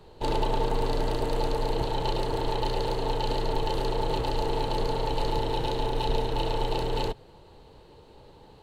Bathroom Extractor Fan, A
Raw audio of a bathroom extractor fan at a hotel room at Disney's "All Star Music". The fan turns on alongside the light, so the faint flickering of the light turning on can also be heard. The recorder was about 50cm away from the fan.
An example of how you might credit is by putting this in the description/credits:
The sound was recorded using a "H1 Zoom recorder" on 10th August 2017.
fan, toilet